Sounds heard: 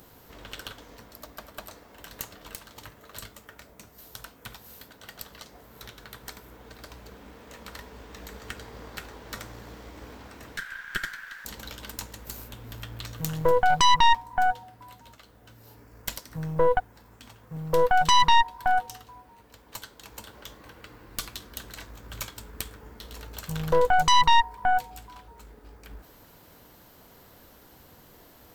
keyboard typing, phone ringing